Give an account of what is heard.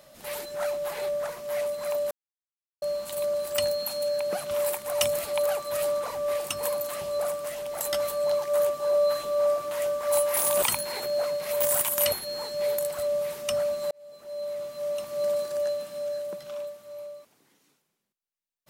Sonic Postcard GemsEtoy Chiara
etoy, imagination, sonic